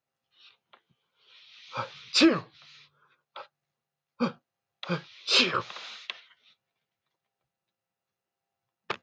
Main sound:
sneeze